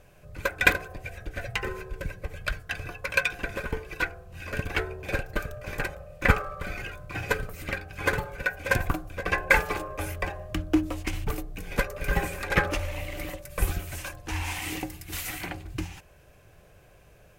Messy Fingerpads on Tire Spokes FULL
Long file with all spokes sounds
bicycle, bike, fingers, hand, spinning, spinning-wheel, spokes, tire, wheel, whirr